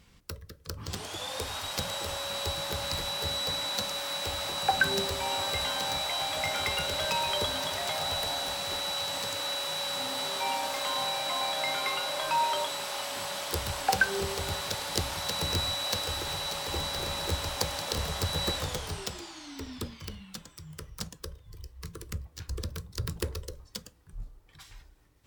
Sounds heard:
keyboard typing, phone ringing, vacuum cleaner